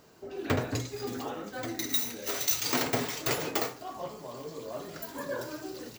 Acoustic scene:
kitchen